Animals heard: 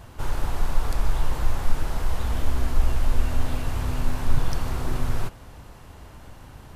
Red-eyed Vireo, Tufted Titmouse